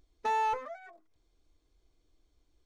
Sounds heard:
wind instrument and woodwind instrument, musical instrument, music